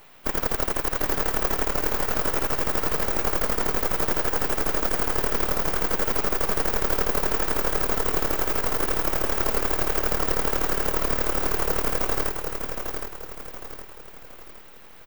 Grasshopper "singing" or chirping on an open field north of Cologne, Germany. Typical summer sound. Vivanco EM35 on parabolic dish with preamp into Marantz PMD 671. Background traffic humming filtered.